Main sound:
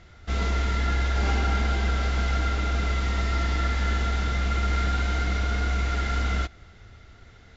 fan